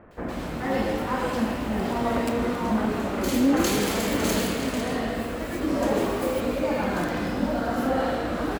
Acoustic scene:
subway station